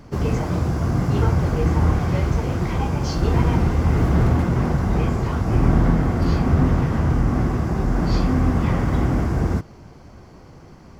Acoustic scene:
subway